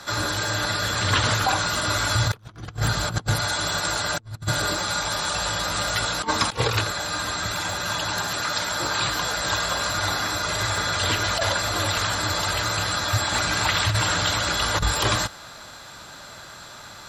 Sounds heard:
running water